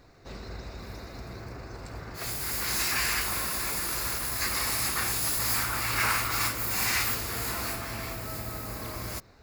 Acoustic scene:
street